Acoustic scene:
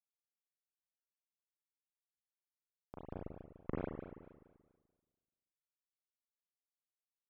residential area